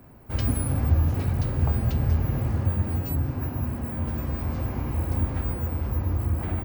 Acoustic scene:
bus